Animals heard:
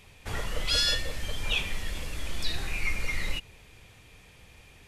Hawaii Amakihi, Red-billed Leiothrix